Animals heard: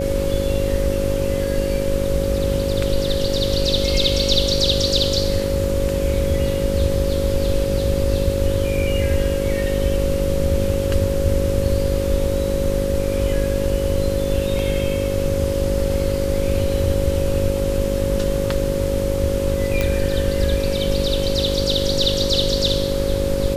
Eastern Wood pewee, Hermit Thrush, Ovenbird, Wood Thrush